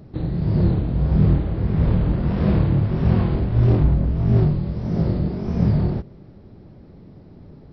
engine trouble1
Aliens need a tow truck
engine, motor, weird, noise, spaceship, laser, aliens